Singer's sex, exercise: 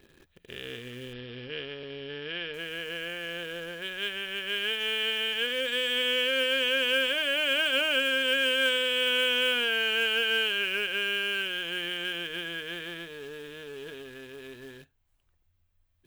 male, scales